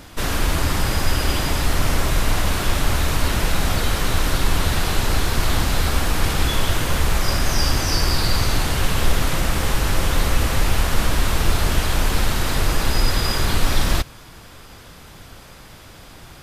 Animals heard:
Black-throated Green Warbler, Louisiana Waterthrush, Ovenbird